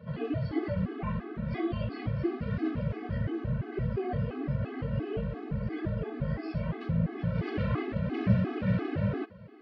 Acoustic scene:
bus